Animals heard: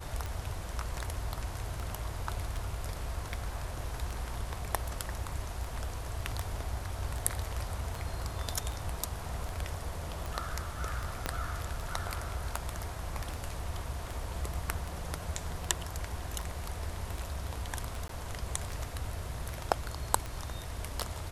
American Crow, Black-capped Chickadee